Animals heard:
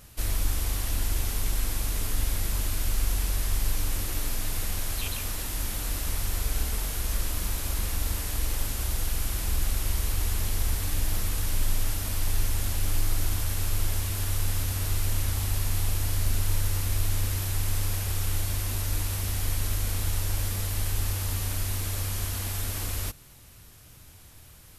Eurasian Skylark